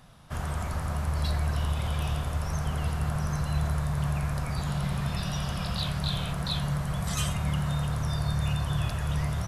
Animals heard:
Common Grackle, Red-winged Blackbird, Song Sparrow